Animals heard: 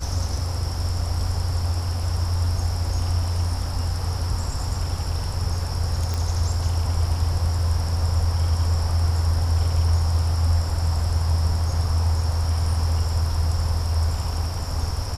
Black-capped Chickadee